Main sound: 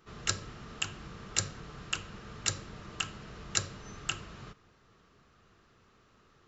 valve